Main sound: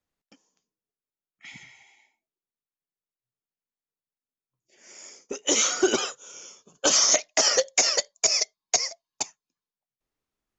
cough